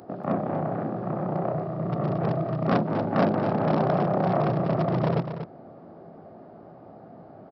Growls animals digital feedback failures 01
Mutated growls with Pro Tools TDM 6.4 plug-ins
Growls, Textures, Sickly, Digital-error, Madness, Insanity, Sick, Failures, Fail